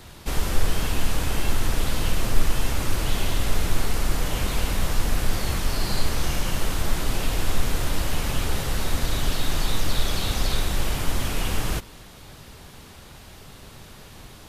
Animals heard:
Black-throated Blue Warbler, Ovenbird, Red-breasted Nuthatch, Red-eyed Vireo